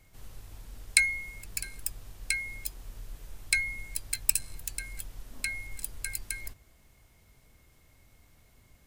Fluorescent lamp is not working properly and flickering instead at the end of its life.
Recorded by Sony Xperia C5305.